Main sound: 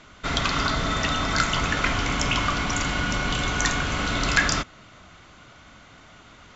pump